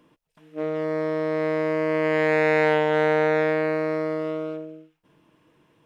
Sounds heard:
wind instrument and woodwind instrument, musical instrument, music